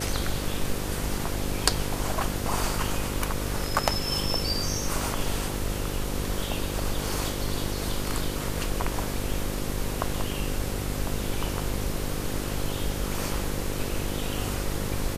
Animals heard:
Black-throated Green Warbler, Ovenbird, Red-eyed Vireo